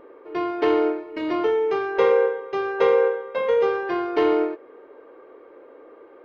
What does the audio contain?
A member of the Delta loopset, consisting of a set of complementary synth loops. It is in the key of C major, following the chord progression C7-F7-C7-F7. It is four bars long at 110bpm. It is normalized.
110bpm, piano